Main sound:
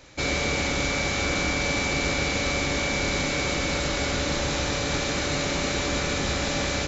pump